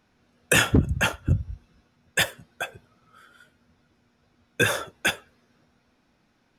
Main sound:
cough